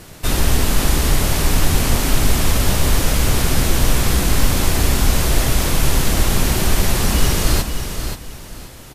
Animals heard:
Hermit Thrush, Magnolia Warbler